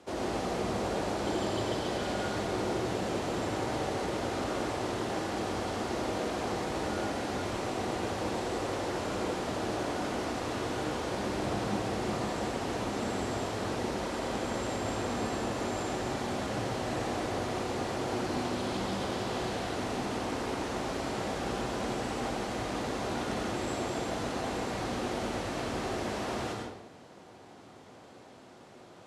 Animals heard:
Cedar Waxwing, Northern Waterthrush